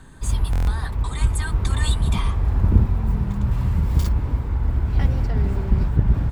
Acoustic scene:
car